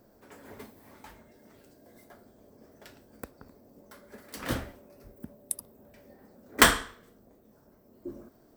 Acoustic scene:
kitchen